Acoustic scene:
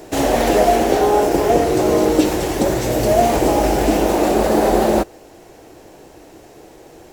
street